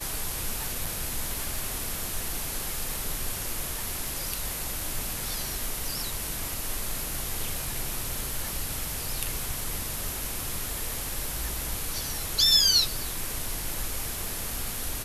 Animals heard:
Hawaii Amakihi, Hawaiian Hawk, House Finch